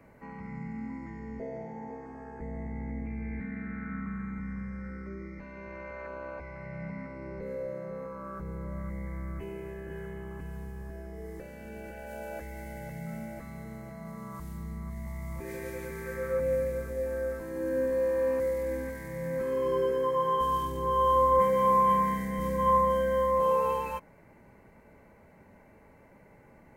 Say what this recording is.
Short tune I made while messing around with music for podcasting. All made in ProTools.
Transition, Ambiance, Ambient, mood, atmosphere, Sound-Design, Loop, Podcast